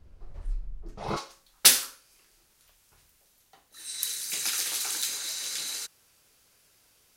Cleaning Teeth
Tooth Brushing Sound.
brush, brushing, cleaning, teeth, tooth, toothbrush